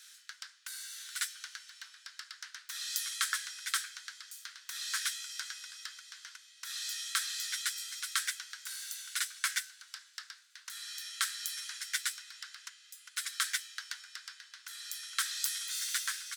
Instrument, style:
drum kit, rock